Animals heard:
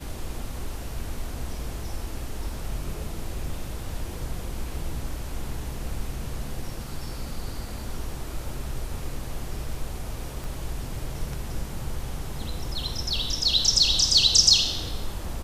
Ovenbird, Pine Warbler, Unknown Mammal